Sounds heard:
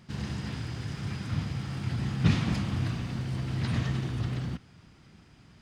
truck, motor vehicle (road), vehicle